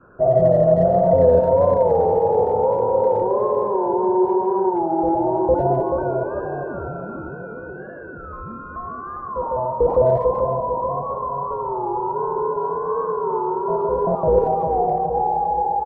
Korg Monotribe processed by a Doepfer A-100.(BBD and A-199 Spring Reverb)
Recorded with a Zoom H-5 and transcoded with ocenaudio.